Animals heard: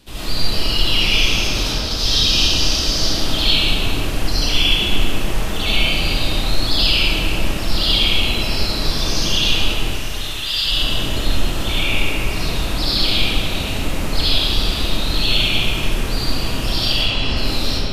Black-throated Blue Warbler, Eastern Wood pewee, Ovenbird, Red-eyed Vireo